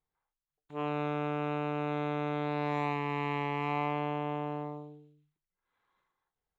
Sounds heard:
wind instrument and woodwind instrument, musical instrument, music